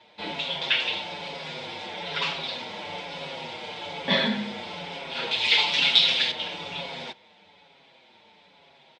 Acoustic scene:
restroom